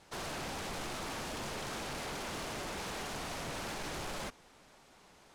Þingvellir waterfall hard 2
sound of waterfall in Þingvellir, iceland
ingvellir, waterfall